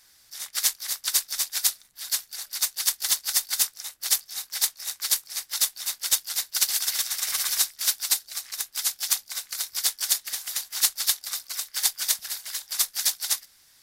Playing with homemade rain stick. Slow movement, quick movement and little rhythm. Recorded with Zoom H1.